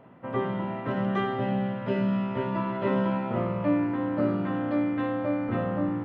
Piano Improv
Part of an improv session on the Steinway Baby Grand piano at my house. Recorded with a Tascam DR-40.